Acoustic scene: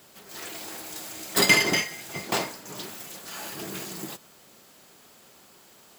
kitchen